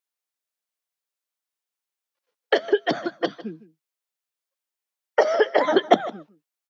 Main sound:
cough